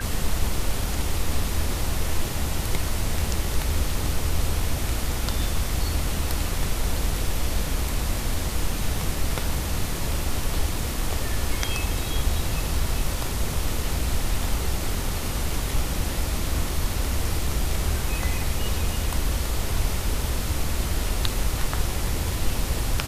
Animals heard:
Hermit Thrush